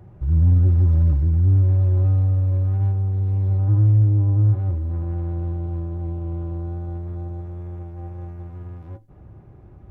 Cardboard tube from Christmas wrapping paper recorded with Behringer B1 through UB802 to Reaper and edited in Wavosaur. Edit in your own loop points if you dare. Low, loose lipped version.